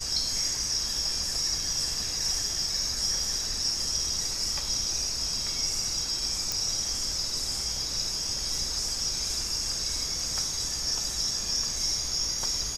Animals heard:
Buff-throated Woodcreeper, Gray Antbird, Hauxwell's Thrush, unidentified bird